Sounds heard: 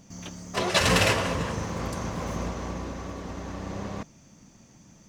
car, motor vehicle (road), vehicle